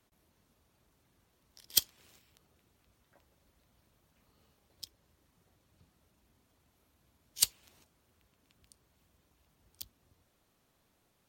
lighter flick
Sound of a lighter sparking and lighting. Recorded with iPhone 7.
lighter, spark, ignite, ignition, gas, flame